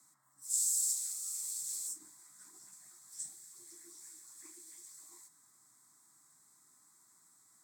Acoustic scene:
restroom